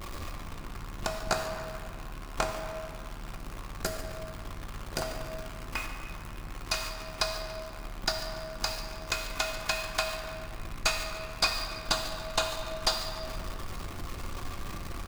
Light metal impacts, almost plastic sounding.